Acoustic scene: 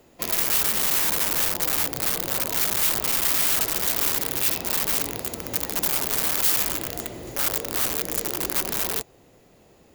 crowded indoor